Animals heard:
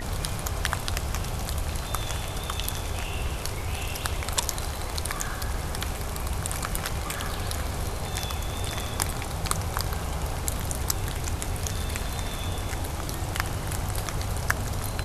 Blue Jay, Great Crested Flycatcher, Red-bellied Woodpecker